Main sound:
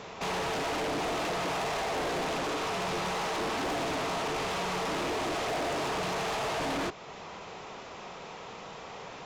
pump